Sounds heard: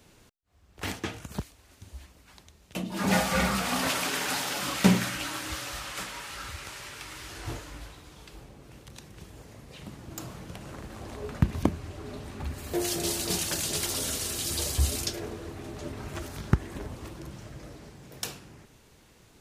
light switch, running water, toilet flushing